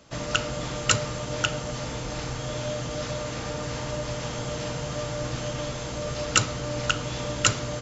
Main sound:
valve